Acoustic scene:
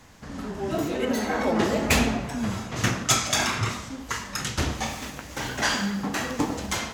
crowded indoor